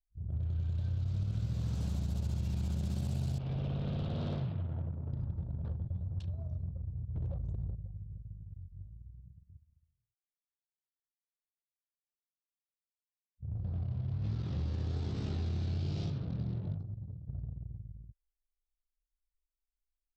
auto performance car ext big rev acceleration deceleration far drive up and stop nearby